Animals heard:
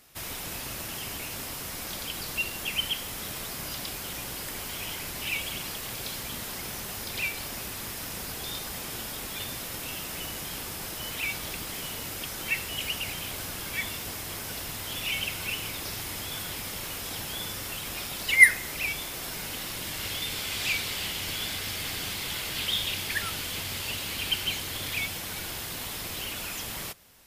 African Black-headed Oriole, Common Bulbul